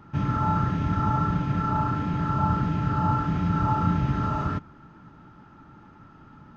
Hover engine
Sound of an anti-gravity hover device starting up, humming for a short while and shutting down again.
Created as an experiment for a short film.
Component sounds: A spinning hard drive, a vacuum cleaner and a fridge.
anti, anti-grav, anti-gravity, engine, fi, fiction, float, future, futuristic, gravity, hover, sci, science, science-fiction, sci-fi, scifi, space